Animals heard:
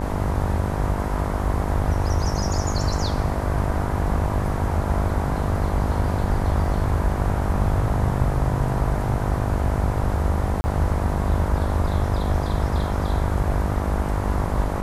Chestnut-sided Warbler, Ovenbird